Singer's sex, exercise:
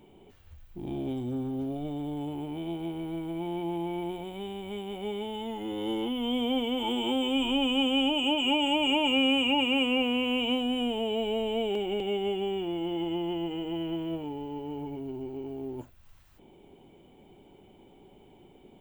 male, scales